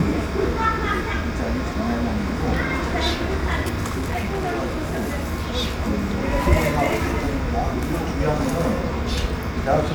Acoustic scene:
residential area